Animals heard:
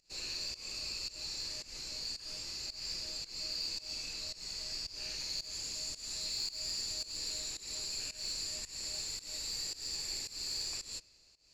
Black-faced Antthrush, Tawny-bellied Screech-Owl